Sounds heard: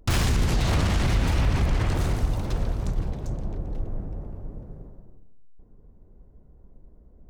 boom, explosion